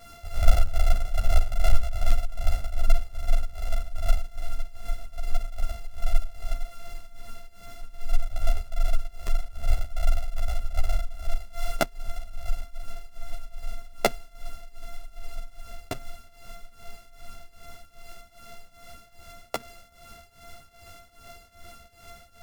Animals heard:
Hawaii Amakihi